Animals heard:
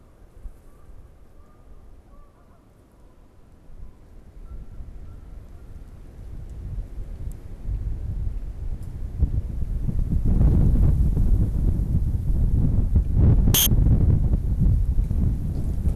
Canada Goose